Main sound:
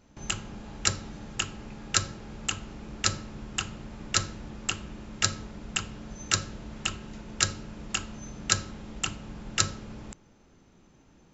valve